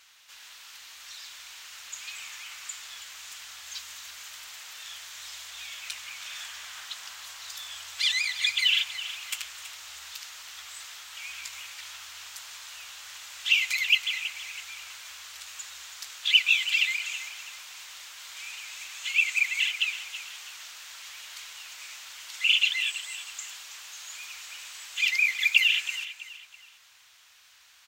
Gallant Bluebirds
Three blue birds in a small tree about 30 ft from my window this morning.
bird, birder, birding, birds, birdsong, blue, Bluebird, bluebirds, field-recording, forest, morning, nature